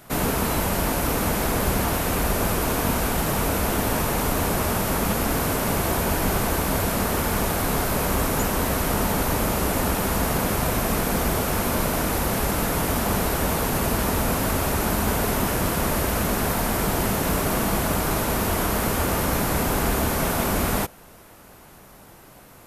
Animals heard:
White-crowned Sparrow